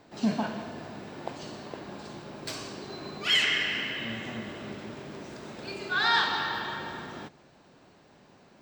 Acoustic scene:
subway station